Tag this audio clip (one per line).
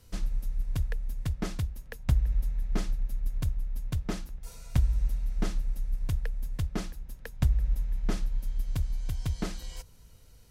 pop
beat
bars
deep
bass
atmospheric
kick
creak
breakbeat
crackle
4bars
continuum-4
sample
bpm
90
sub
spice
4